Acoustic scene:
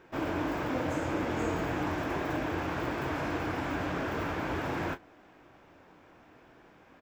subway station